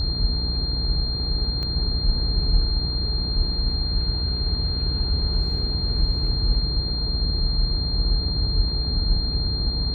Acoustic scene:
car